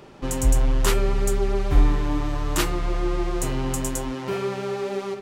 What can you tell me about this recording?
-Hip-Hop Loop- {Confessions Loop} 2014
I haven't put up a loop in a bit. Thanks for listening, and enjoy!
Twitter (New!)
12/8/14 10:44PM
Loop, Hip-Hip, Dance, Confessions, Trap, 2014, Free, Music, New, House